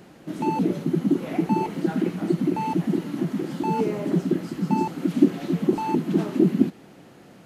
cue1-hospital
heart, hospital